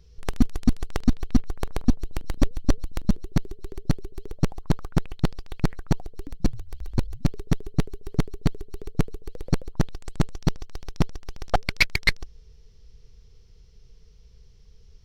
nord glitch 020
Something that resembles a beat with filter gurgles in the background. Clicks and noise and fun. Created with a Nord Modular synth.
bleep, beat